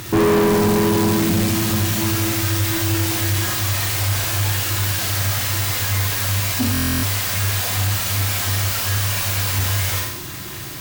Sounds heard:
guitar, plucked string instrument, musical instrument, music